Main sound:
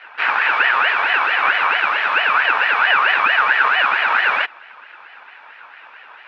fan